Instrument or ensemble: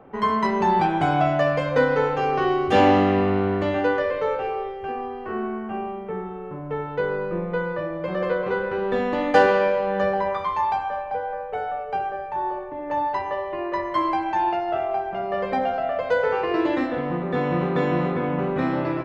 solo piano